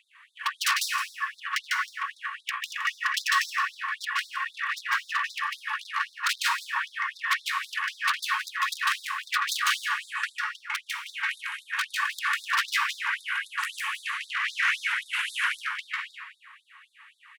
Messy Fingerpads on Tire Spokes FULL
Long file with all spokes sounds
bicycle, bike, fingers, hand, spinning, spinning-wheel, spokes, tire, wheel, whirr